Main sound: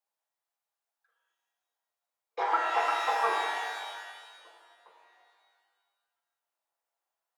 cough